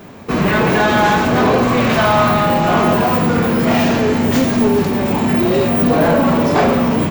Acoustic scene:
cafe